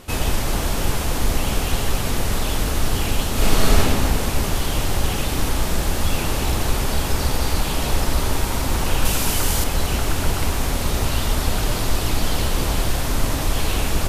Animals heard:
Red-eyed Vireo